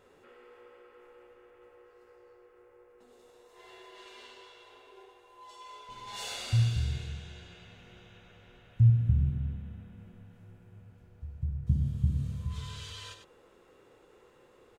drum effect
Whole Drumset recorded in stereo with 2 Neumann KM184.
The Drummer makes strange noises with his set...
chimes, drums, effect, noise, toms